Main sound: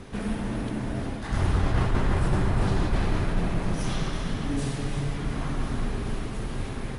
singing